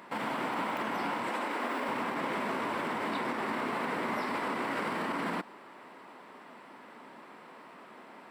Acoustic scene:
residential area